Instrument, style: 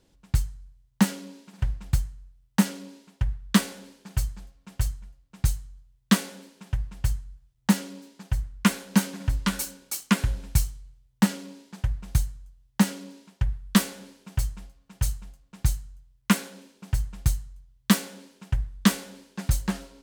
drum kit, hiphop